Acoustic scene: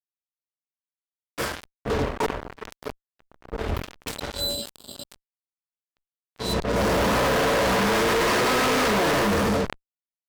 kitchen